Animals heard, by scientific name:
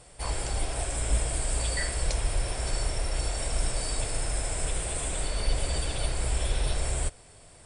Dendropsophus elegans